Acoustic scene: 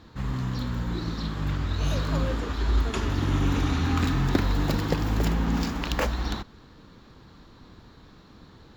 street